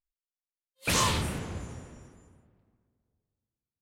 FUN-EXPLOSION03
A fun hit I used for an "instant" explosion in a 2D animation. Hey!